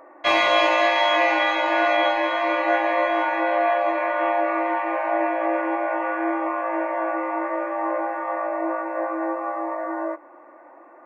Clang Cinematic
metal, stereo, metallic, xy, steel, cinematic, clang, percussion